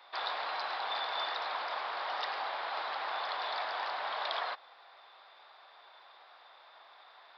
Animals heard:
Black-capped Chickadee